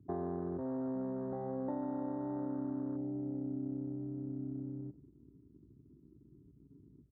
Song2 RHODES Do 4:4 80bpms
HearHear, loop, blues, rythm, beat, Chord, Do, Rhodes, bpm, 80